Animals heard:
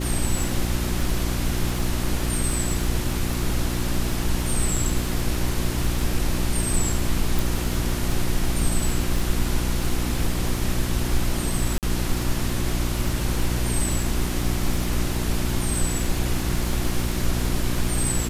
Golden-crowned Kinglet